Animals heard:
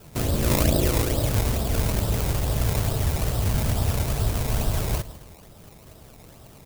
Gray Catbird